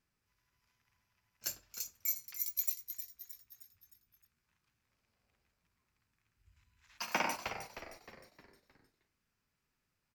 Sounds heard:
keychain